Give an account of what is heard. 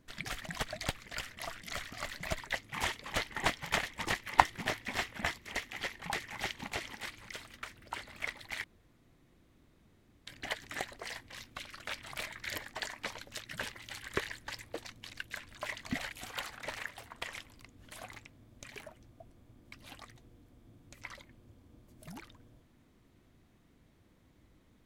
Recording of water movement through a water bottle being held over the recorder and shaken. Recored on Zoom H2.